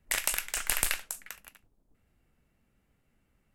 Spray Can Shake 3
Various shaking and rattling noises of different lengths and speeds from a can of spray paint (which, for the record, is bright green). Pixel 6 internal mics and Voice Record Pro > Adobe Audition.
aerosol, art, can, foley, graffiti, metal, paint, plastic, rattle, shake, spray, spraycan, spray-paint, spraypaint, street-art, tag, tagging